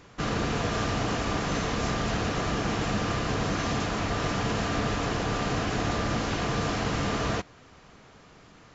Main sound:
fan